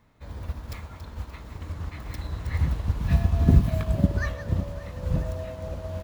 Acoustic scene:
residential area